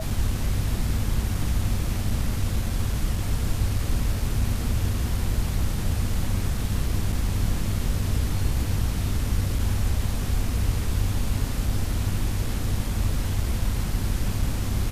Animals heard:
Black-throated Green Warbler